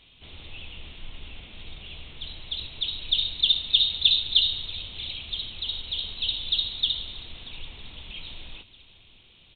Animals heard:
Ovenbird, Red-eyed Vireo